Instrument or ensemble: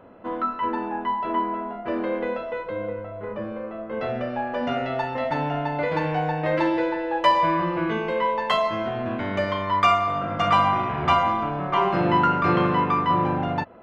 solo piano